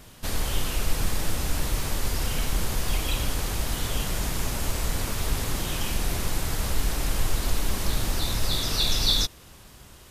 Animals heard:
Ovenbird, Red-eyed Vireo